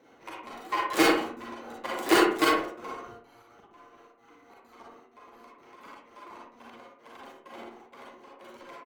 Using a spring hammer in a smithy.
metal, Roland, spring